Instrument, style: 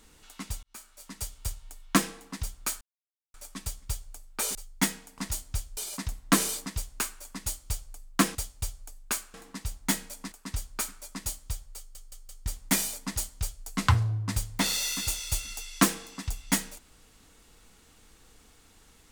drum kit, middleeastern